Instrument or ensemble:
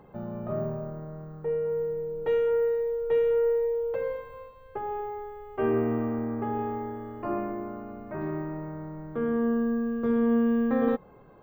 solo piano